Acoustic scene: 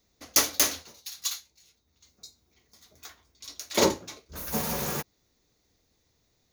kitchen